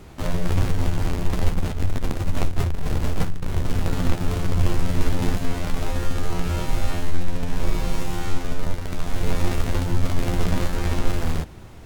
Bakteria Menace 5
Space bakteria has finally arrived to menace and threaten your neighborhood, relatives, and pets.